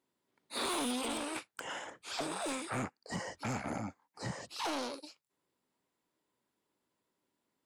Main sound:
sniff